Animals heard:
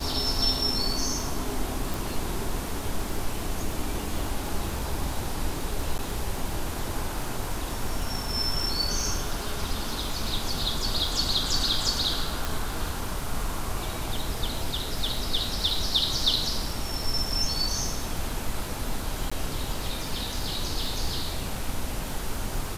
Black-throated Green Warbler, Ovenbird